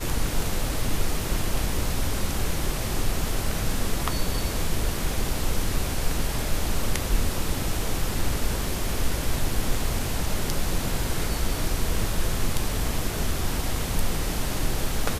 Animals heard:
Black-throated Green Warbler